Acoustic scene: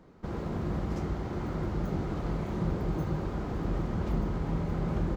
subway